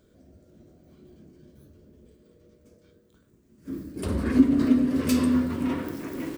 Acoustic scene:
elevator